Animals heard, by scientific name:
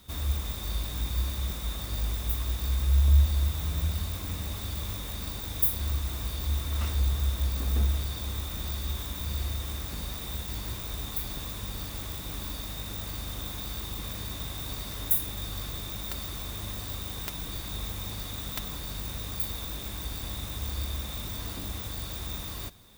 Poecilimon macedonicus